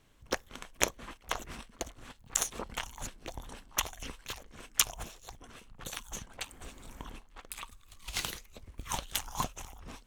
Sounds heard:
chewing and mastication